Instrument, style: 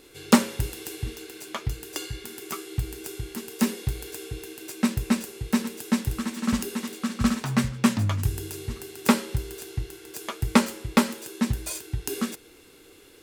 drum kit, latin